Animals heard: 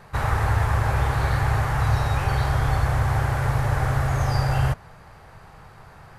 Gray Catbird